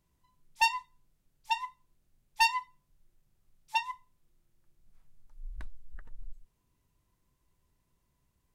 A recording of me tooting a bicycle horn.
bicycle, bike-horn, bulb-horn, cartoon, clown